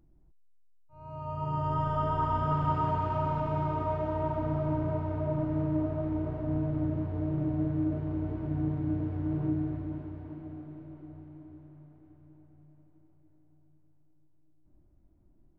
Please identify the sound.
A human voice over a deep rumbling string chord. A low boom - part of my Strange and Sci-fi pack which aims to provide sounds for use as backgrounds to music, film, animation, or even games.
ambience, atmosphere, blast, boom, city, dark, drum, electro, music, percussion, processed, rumble, sci-fi, space, synth